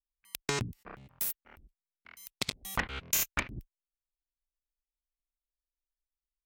BuzzBleeps 125bpm05 LoopCache AbstractPercussion
Abstract Percussion Loop made from field recorded found sounds
Loop, Percussion, Abstract